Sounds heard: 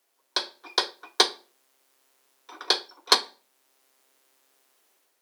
knock, door, domestic sounds and home sounds